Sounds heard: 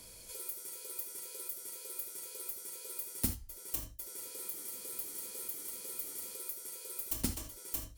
hi-hat, cymbal, percussion, musical instrument, music